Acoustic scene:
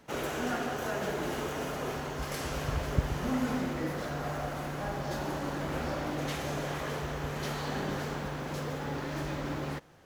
subway station